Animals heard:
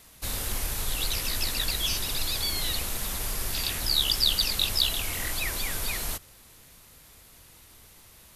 Eurasian Skylark